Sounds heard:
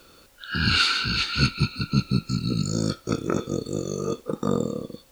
laughter, human voice